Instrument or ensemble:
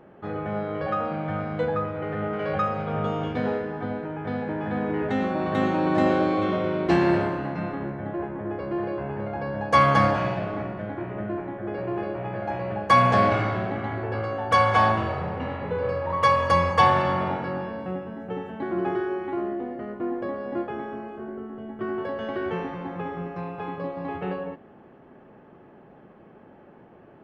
solo piano